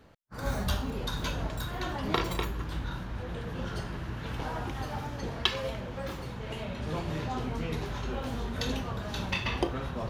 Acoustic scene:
restaurant